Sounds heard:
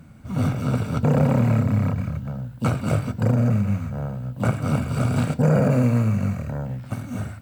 growling, dog, domestic animals and pets, animal